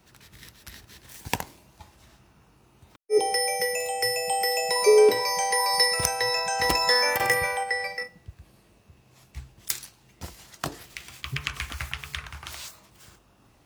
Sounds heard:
keyboard typing, phone ringing